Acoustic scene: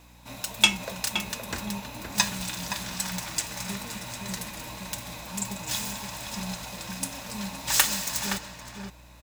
kitchen